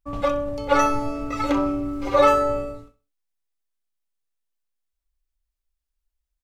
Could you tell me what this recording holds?
A violin being strumed for you to muck about with.